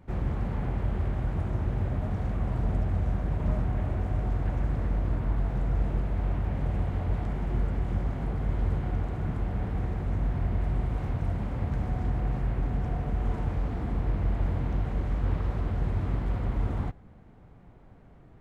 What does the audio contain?
Hamburg City Harbour #3
Sounds of the busy Hamburg harbour at night as heard from across the Elbe river, general noise, sounds of container cranes and transporters with their specific siren sounds can be heard from time to time. wind noises of the nearby buildings increase over the duration of the recording.
blends well with the other 2 recordings of the "Hamburg City Harbour" pack.